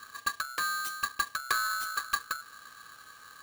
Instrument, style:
drum kit, latin